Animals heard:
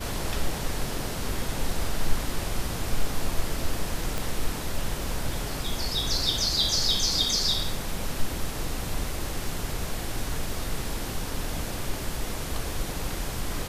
Ovenbird